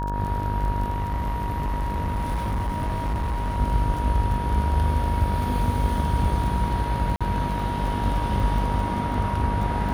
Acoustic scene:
street